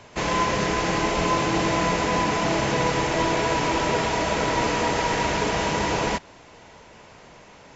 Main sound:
fan